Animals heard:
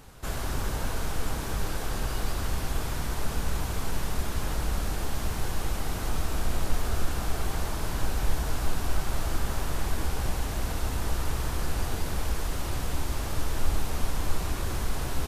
Yellow-rumped Warbler